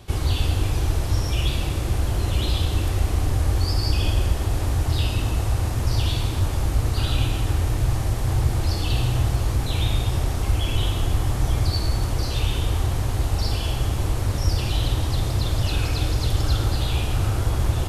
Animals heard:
Ovenbird, Red-eyed Vireo